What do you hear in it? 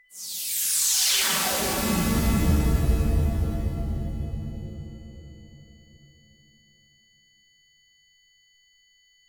swish/whoosh
Noise whoosh sound made in Serum with external FX added
air, attack, booster, plane, swash